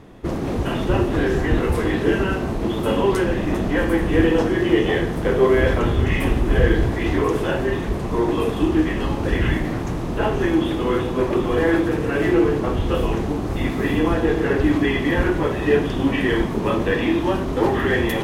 Moscow metro station 1
Escalator in Moscow subway. Announcement. Trains in long distance.
moscow, underground, escalator, subway, russia, metro